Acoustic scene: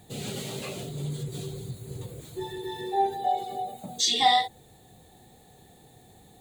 elevator